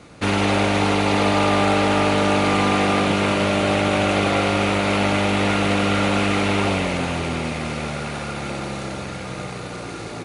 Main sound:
lawn mower